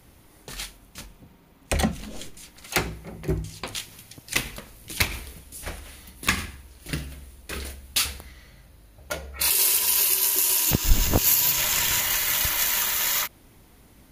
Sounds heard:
door open close, footsteps, running water